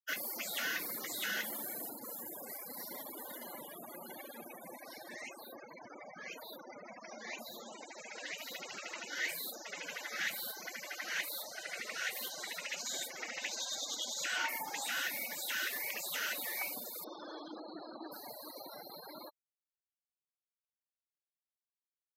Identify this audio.
cicadas at park
A binaural recording of several cicadas chirping away. Recorded in a small park near my apartment in Anyang, South Korea. Slightly filtered with a high-pass to remove low frequency rumbling from wind noise.
binaural, cicada, field-recording, insect, korea, summer